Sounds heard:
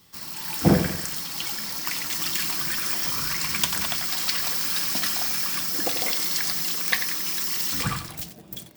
running water